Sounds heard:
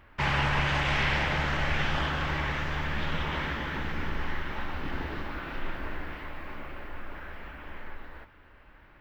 car passing by, truck, motor vehicle (road), vehicle, car